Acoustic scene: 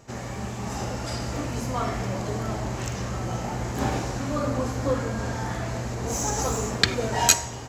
restaurant